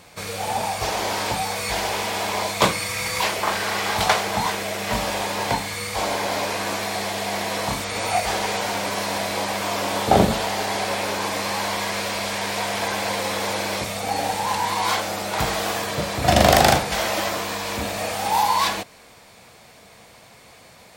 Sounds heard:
vacuum cleaner